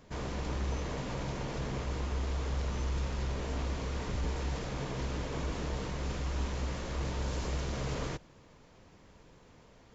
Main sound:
fan